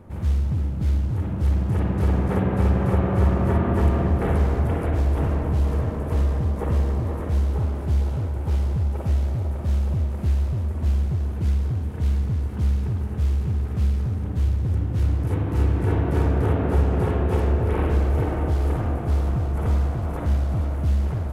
Underwater DFAM
Part of assortment of sounds made with my modular synth and effects.
rhytmic, analog, dfam, moog, percussion